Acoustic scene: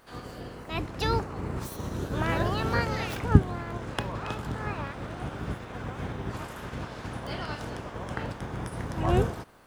residential area